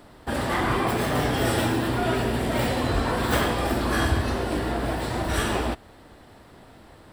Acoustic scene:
crowded indoor